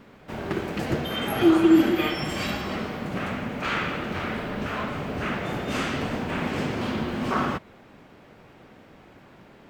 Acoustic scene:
subway station